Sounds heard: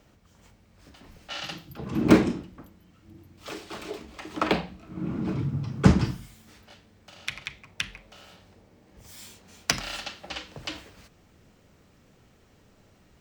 keyboard typing, wardrobe drawer open close